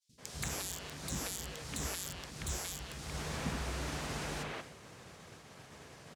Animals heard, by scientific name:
Isophya kraussii